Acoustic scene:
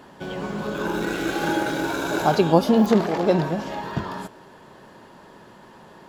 cafe